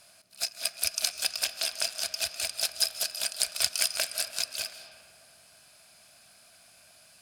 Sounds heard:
rattle, glass